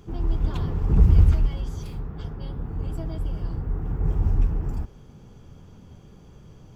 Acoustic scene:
car